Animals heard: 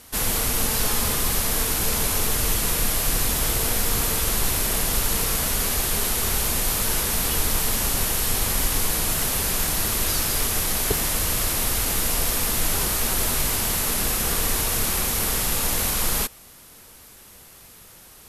Hawaii Amakihi